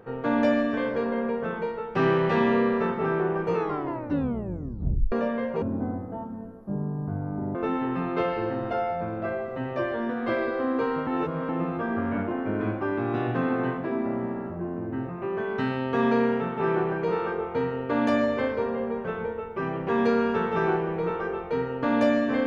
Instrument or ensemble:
solo piano